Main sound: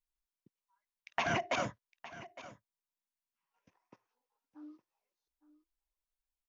cough